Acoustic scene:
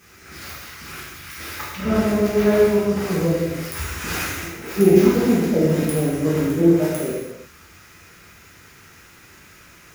elevator